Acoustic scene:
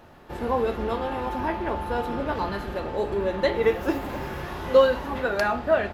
restaurant